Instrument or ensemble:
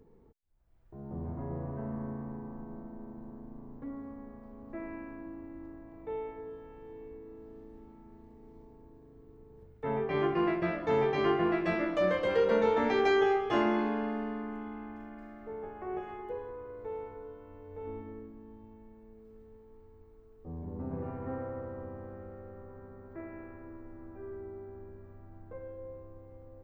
solo piano